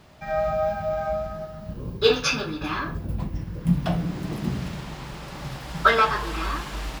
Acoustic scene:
elevator